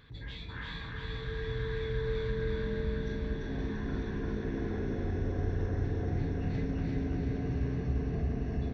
ab futurecity atmos
sounds like a industrial futuristic city
atmospheres, drone, freaky, horror, pad, sound